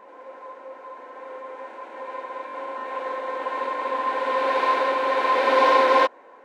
This was a impact sample. I reversed the sample to make a interesting riser. To add more motion Corpus was incorporated to add a hint of strings to the sound. All the processing was done using Ableton Live.